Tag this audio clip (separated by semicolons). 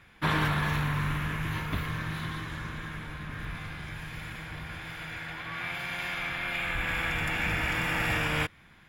by; group; pass; snowmobiles